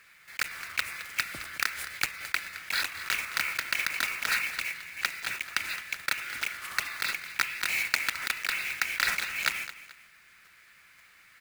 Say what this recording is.
Used as an audio set piece in a zombie-infested forest maze in an amusement park.